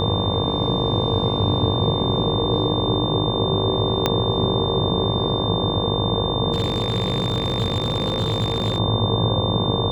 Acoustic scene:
car